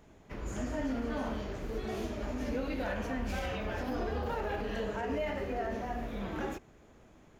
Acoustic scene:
subway station